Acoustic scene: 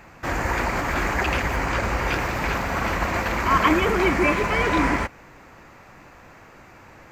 park